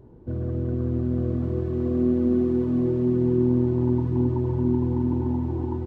purgatory ambient
A slow atmospheric ambient track suitable for creating dreamy, dark and sinister feelings!
cold, purgatory, movie, ambient, thrill, suspense